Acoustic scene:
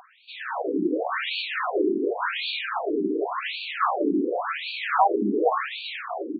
crowded indoor